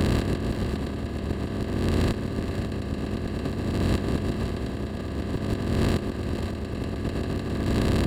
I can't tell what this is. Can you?
Metal Ripple - Gearlike
Rippling sound from a metal vent that has rhythm of gear movement